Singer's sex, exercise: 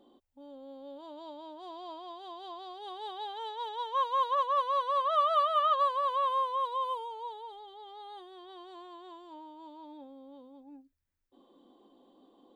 female, scales